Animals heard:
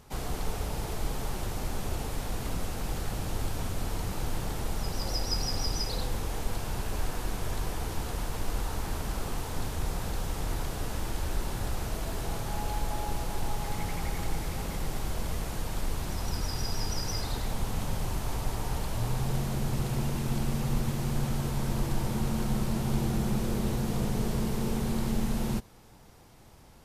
Common Loon, Mourning Dove, Yellow-rumped Warbler